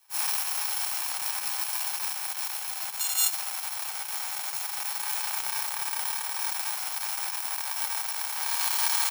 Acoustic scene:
street